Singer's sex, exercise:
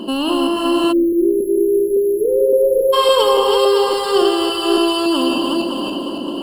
female, arpeggios